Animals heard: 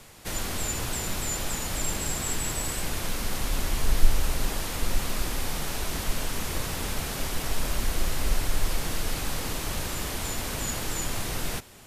Golden-crowned Kinglet